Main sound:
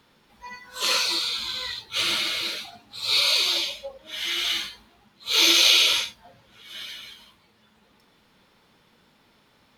sigh